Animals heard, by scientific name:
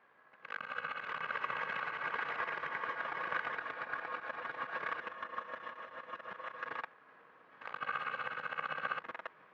Parnassiana chelmos